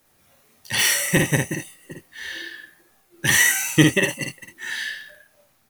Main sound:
laughter